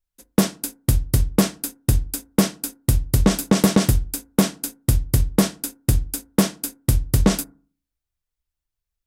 just a short drum loop :)